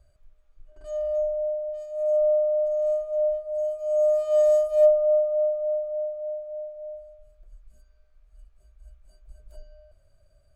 Tono Corto 2
bohemia glass glasses wine flute violin jangle tinkle clank cling clang clink chink ring